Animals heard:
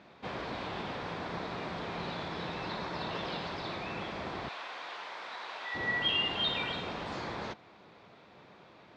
Hermit Thrush, Ovenbird, Red-eyed Vireo, Scarlet Tanager, Winter Wren